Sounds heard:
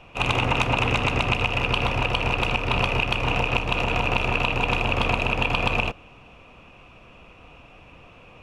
mechanisms